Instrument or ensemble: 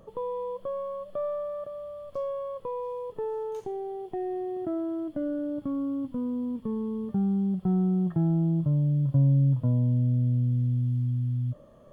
electric guitar